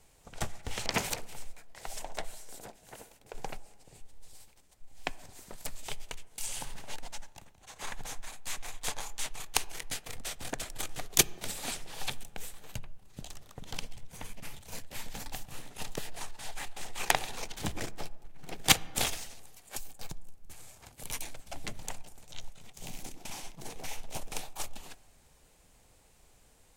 Cutting paper. Recorded with Behringer C4 and Focusrite Scarlett 2i2.
cut, cutting, paper, scissor, scissors